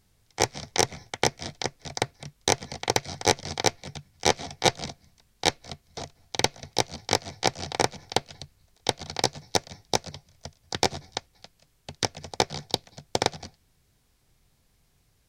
I listened to a mouse last year. midnight and the mouse had decided to force a hinder of some kind, probably wood. I have tried to illustrate this annoying sound that went on despite I threw a couple of books to the wall.
animals, annoying, gnaw, mice, nightly, sounds